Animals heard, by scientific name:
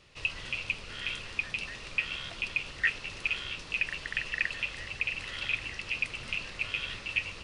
Boana bischoffi, Scinax perereca, Sphaenorhynchus surdus